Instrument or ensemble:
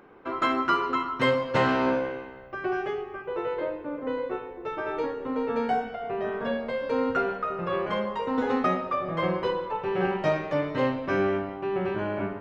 solo piano